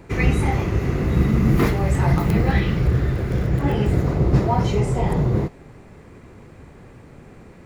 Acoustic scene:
subway